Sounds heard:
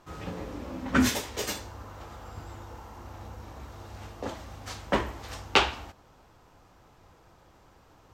footsteps, wardrobe drawer open close